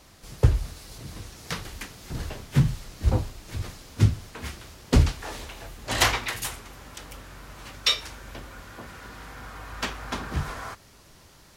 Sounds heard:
footsteps, window open close